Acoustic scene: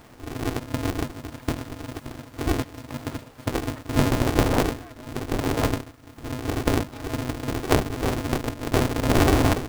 park